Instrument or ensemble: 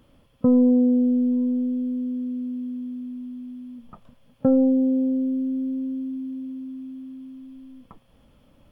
electric guitar